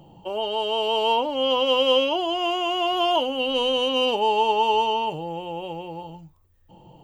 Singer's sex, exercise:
male, arpeggios